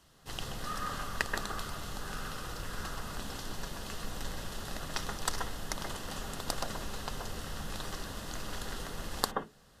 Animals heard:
American Crow